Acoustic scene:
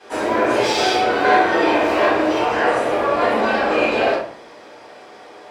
subway station